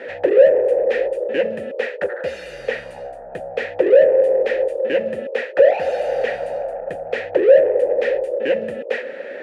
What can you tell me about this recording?
Kneepads 135bpm 16 Bars
Minimal beat with samples. It's all about the kneepads!
Samples, Mixes, Beats